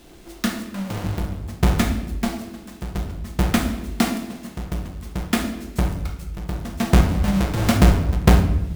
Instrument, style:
drum kit, rock